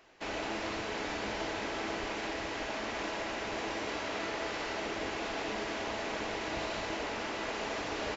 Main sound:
fan